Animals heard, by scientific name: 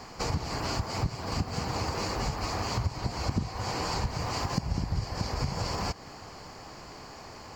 Cicada orni